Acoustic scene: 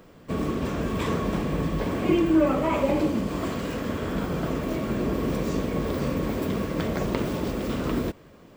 subway station